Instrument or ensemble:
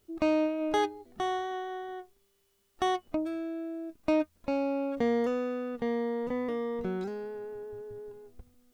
acoustic guitar